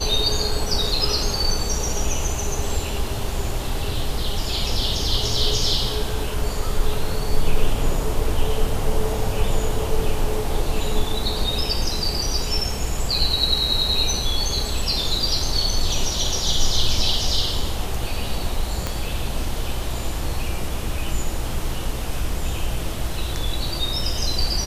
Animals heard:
American Crow, Black-capped Chickadee, Eastern Wood pewee, Ovenbird, Red-eyed Vireo, Winter Wren